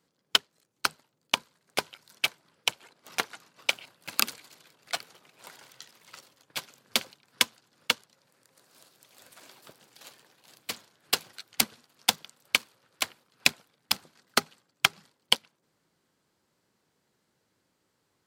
forest stick sticks wood hit carpenter woodcutter axe handmade manual work craft crafting handcraft handcrafting
hit, forest, craft, woodcutter, handcrafting, work, stick, axe, handmade, handcraft, wood, carpenter, manual, sticks, crafting